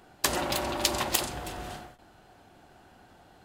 03 - Turning off projector
Turning off a 16mm projector - Brand: Eiki
Apagado de proyector de 16mm - Marca: Eiki
16mm, projector, field-recording